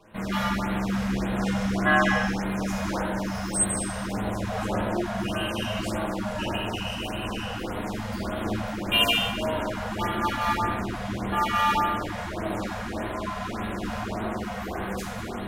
traffic medium Middle East tight intersection market entrance with throaty motorcycles whistle cop and horn honks2 more honks and cart wheel Gaza 2016
city, Middle